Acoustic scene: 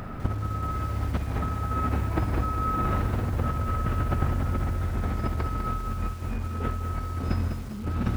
residential area